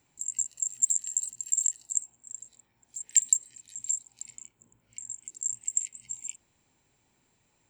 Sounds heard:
bell